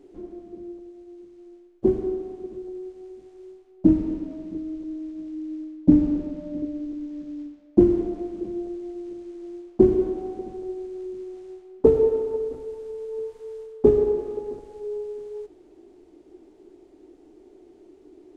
A spooky piano-thingy I did in GarageBand for something called Victors Crypt. Suited for something spooky, horrific I think. Hope you like it...